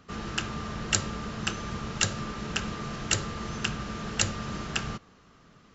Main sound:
valve